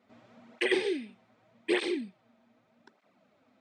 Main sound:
throat clearing